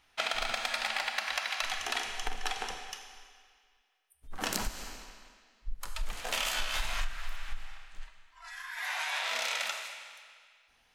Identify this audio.
Creaky Door - Processed
The sound of a creaky door, recorded with my Zoom H5.
Processing: noise-removal (ReaFir), mild compression/coloration (Molot VST), and convolution reverb (Reverberate Core; factory preset: Medium Plate TS).